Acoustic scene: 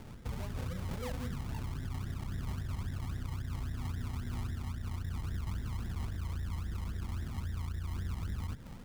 bus